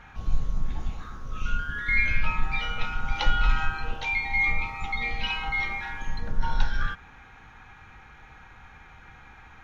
field recording from automaton theater, dolly playing
music-box, wind-up